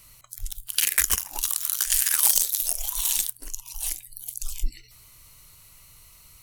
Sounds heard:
chewing and mastication